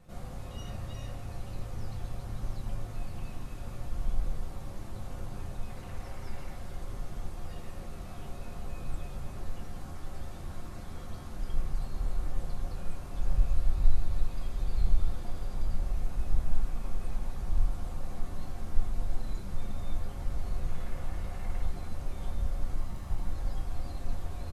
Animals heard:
Black-capped Chickadee, Blue Jay, Tufted Titmouse, unidentified bird